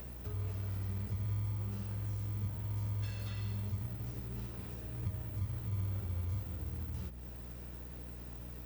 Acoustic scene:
cafe